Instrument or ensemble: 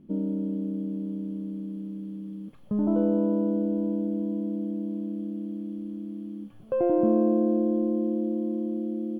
electric guitar